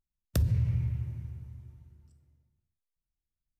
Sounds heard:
thump and thud